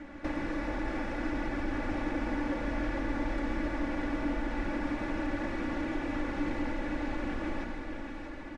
June 2018 shower, slowly ceasing
Summer rain slowly ceasing — as recorded from the window. Summertown, Oxford. June 2018
rain, window